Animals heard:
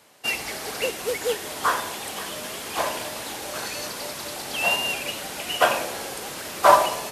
Blue-naped Mousebird